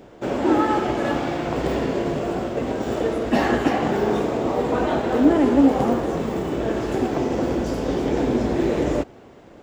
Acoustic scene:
crowded indoor